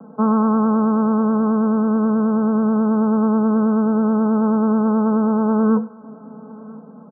Single Vuvuzela blown in studio. Unprocessed.
africa, wm, football, soccer, vuvuzela, horns, south